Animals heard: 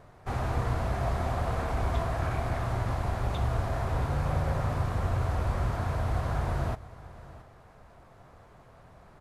Red-winged Blackbird